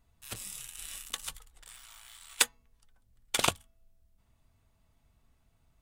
A Medium format camera. Shutter relase at a 15th 30th and 60th of a second.